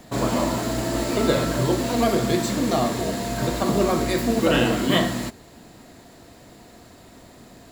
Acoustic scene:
cafe